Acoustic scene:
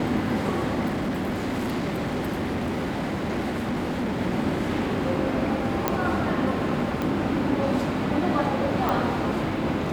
subway station